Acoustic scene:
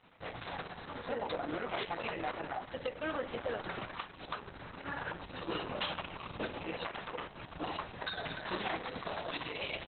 restaurant